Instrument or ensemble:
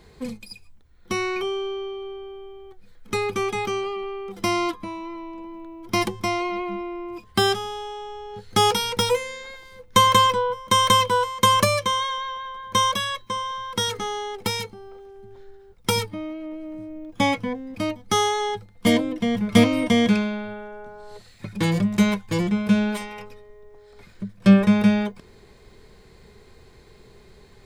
acoustic guitar